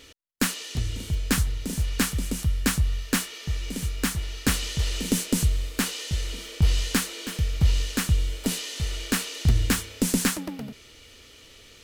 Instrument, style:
drum kit, rock